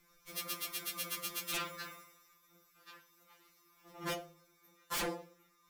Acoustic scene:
kitchen